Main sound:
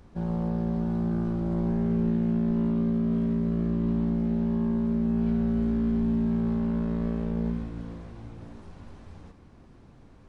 ship or boat